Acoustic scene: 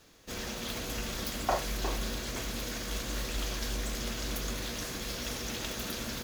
kitchen